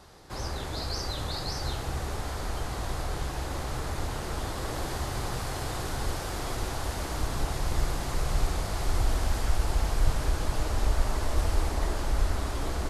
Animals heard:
Common Yellowthroat